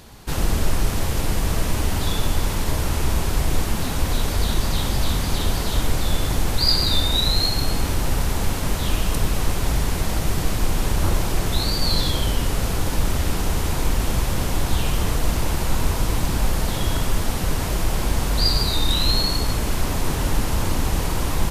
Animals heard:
Blue-headed Vireo, Eastern Wood pewee, Ovenbird